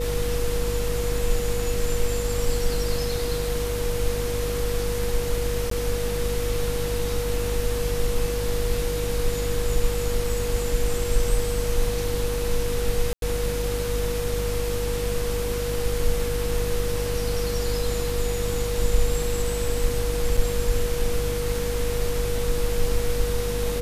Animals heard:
Golden-crowned Kinglet, Mountain Chickadee, Red-breasted Nuthatch, Yellow-rumped Warbler